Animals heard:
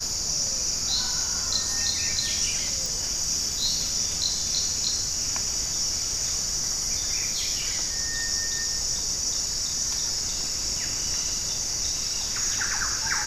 Buff-throated Saltator, Cobalt-winged Parakeet, Mealy Parrot, Pale-vented Pigeon, Thrush-like Wren